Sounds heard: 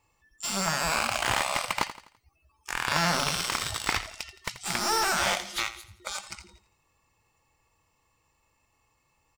squeak